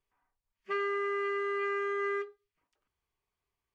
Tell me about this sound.
Part of the Good-sounds dataset of monophonic instrumental sounds.
instrument::sax_baritone
note::A
octave::2
midi note::33
good-sounds-id::5524
Intentionally played as an example of bad-richness